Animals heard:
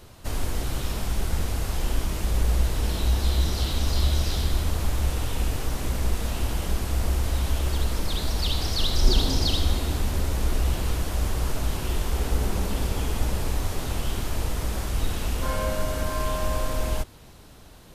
Ovenbird, Red-eyed Vireo